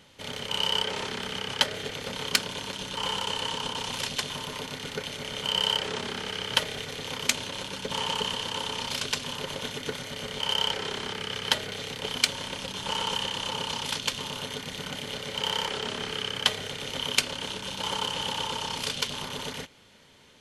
The sound of a dishwasher dial turning as it nears the end of its cycle.
Dishwasher, Rhythmic, Machine, Dial, Automatic